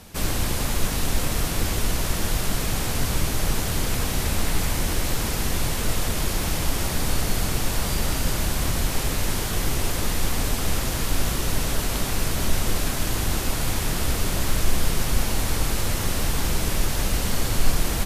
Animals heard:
Black-throated Green Warbler